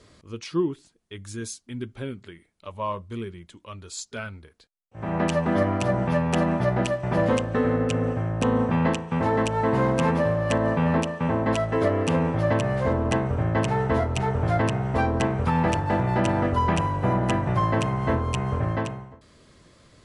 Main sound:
speech